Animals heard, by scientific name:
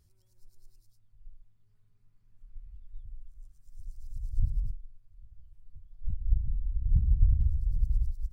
Pseudochorthippus parallelus